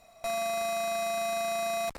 This sound is a monotron beep put through Saro (a free VST amp sim by antti @ smartelectronix).
The monotron is a very simple synth, does not have amplitude or filter envelopes. It can produce clicks on sound start and stop.
When that happens the Saro effect tends to emphasize the clicks. I have left them on, so you have the option of keeping them in or editing the sound to get rid of them.
monotron-duo, Saro, bleep, electronic